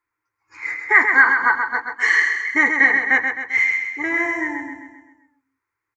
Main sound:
laughter